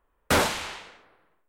Rifle Gun Shot 01
A S/O to InspectorJ for being the only active Moderator at the moment - and for moderating this sound super fast!
Rifle gun shot!
Appreciate the weapon wholesaler company Sako Sweden for letting me use the Tikka T3 Tactical picture!
If you enjoyed the sound, please STAR, COMMENT, SPREAD THE WORD!🗣 It really helps!
attack, fire, firing, game, gun, hunt, rifle, shoot, shot, sniper, sniper-rifle, target, trenches, warfare, weapon